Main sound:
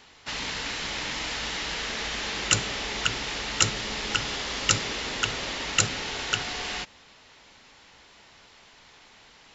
valve